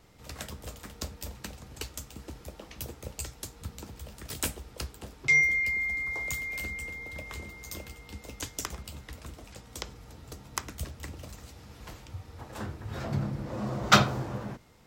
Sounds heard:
keyboard typing, phone ringing, wardrobe drawer open close